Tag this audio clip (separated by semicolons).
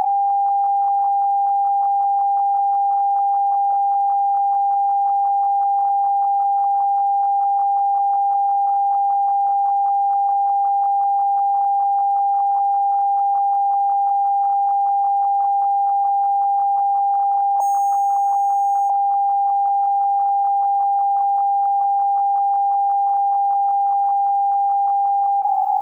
electric; sound; synthetic